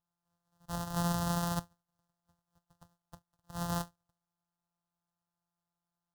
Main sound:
throat clearing